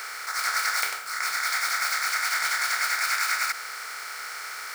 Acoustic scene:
restroom